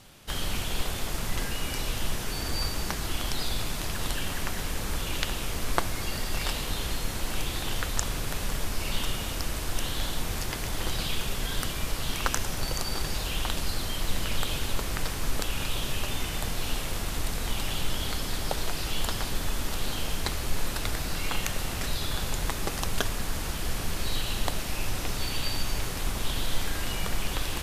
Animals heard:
Black-throated Green Warbler, Ovenbird, Red-eyed Vireo, Wood Thrush